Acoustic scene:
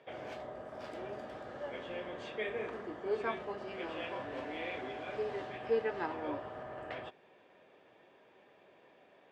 crowded indoor